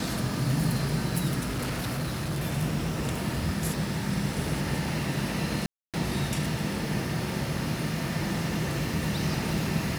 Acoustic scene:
residential area